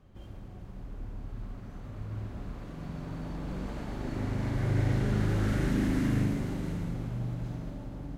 Thailand room tone small live room with resonant throaty bassy traffic passing by through open windows
Thailand, roomtone, windows, live, small, field-recording, open, traffic